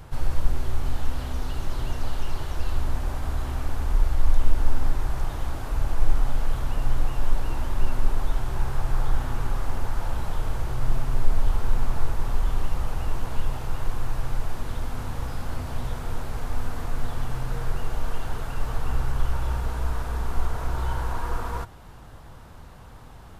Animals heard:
Ovenbird, Tufted Titmouse